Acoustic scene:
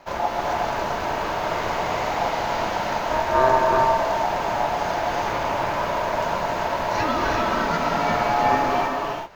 residential area